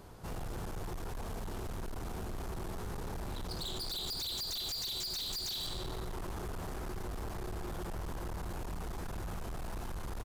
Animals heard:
Ovenbird